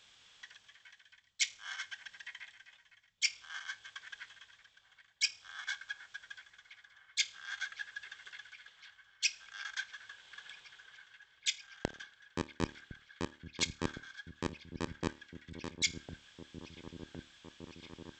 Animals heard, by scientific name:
Gryllus bimaculatus